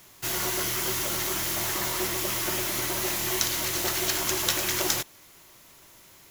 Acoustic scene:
restroom